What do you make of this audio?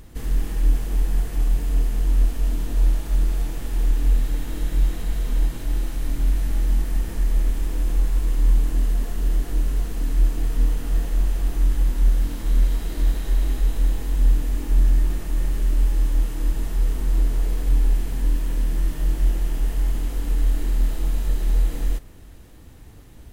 Basically, Creepy Ambience Background without the high pitched noises. I thought it was still pretty spooky.
atmosphere, creepy, scary, tense